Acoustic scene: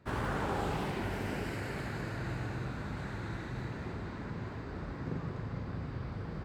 street